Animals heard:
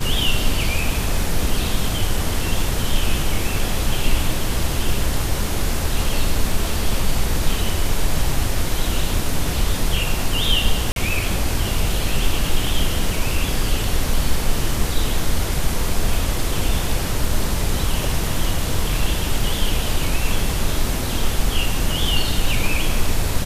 Red-eyed Vireo, Scarlet Tanager